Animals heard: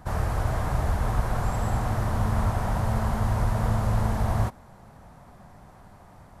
Cedar Waxwing